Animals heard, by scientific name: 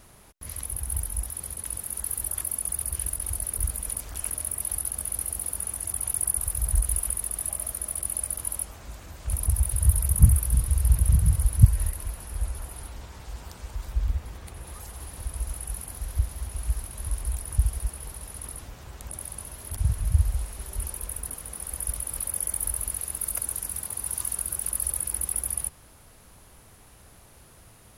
Tettigonia viridissima